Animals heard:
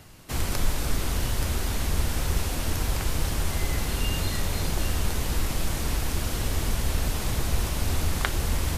Hermit Thrush